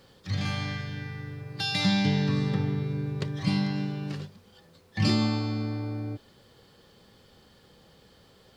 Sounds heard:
acoustic guitar, guitar, plucked string instrument, musical instrument, music